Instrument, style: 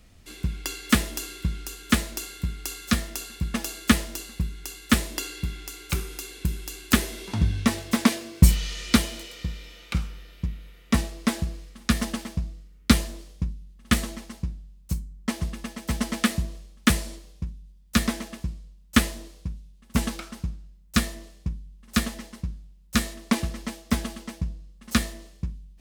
drum kit, dance